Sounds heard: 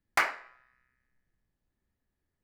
clapping, hands